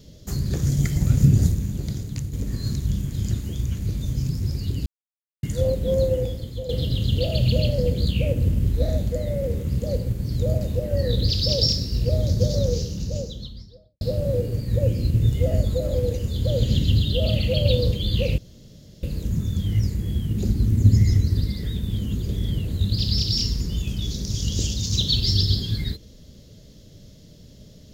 Birds in forest
birds forest spring bird nature field-recording birdsong